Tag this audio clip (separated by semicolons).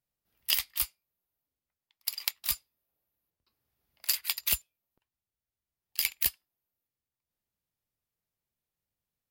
Firearm; Pistol; Gun; Weapon; Cocking; Hand-Gun; Cock